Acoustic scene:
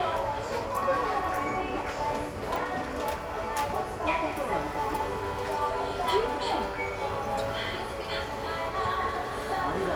crowded indoor